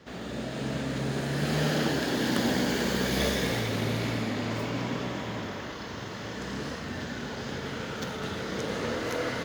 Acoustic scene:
residential area